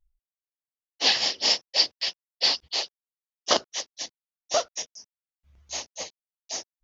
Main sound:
sniff